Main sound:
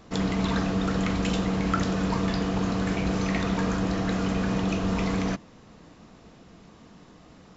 pump